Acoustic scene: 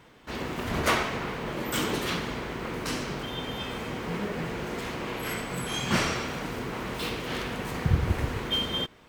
subway station